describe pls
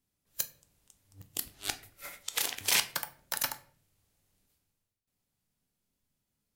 soundscape HD Laura
She is sure she used Andreas sound from Barcelona.